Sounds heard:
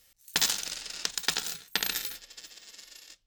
coin (dropping), domestic sounds and home sounds